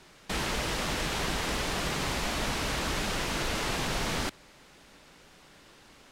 Moog Minimoog Pink Noise
Just plain noise. Use this to modulate analog gear or similar.
minimoog, moog, noise, pink